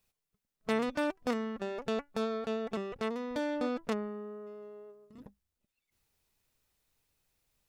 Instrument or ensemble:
acoustic guitar